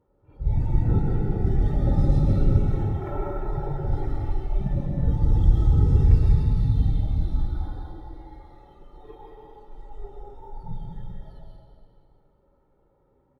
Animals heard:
Red-winged Blackbird